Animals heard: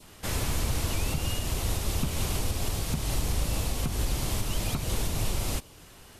Blue-naped Mousebird